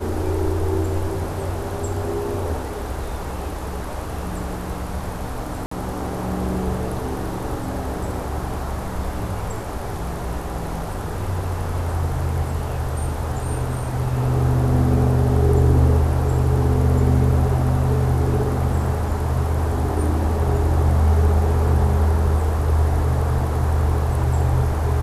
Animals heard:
Tufted Titmouse